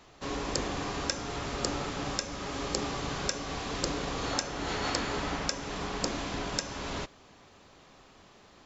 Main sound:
valve